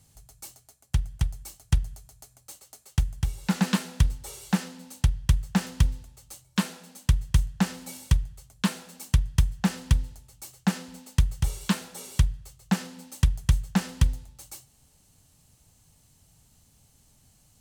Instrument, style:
drum kit, funk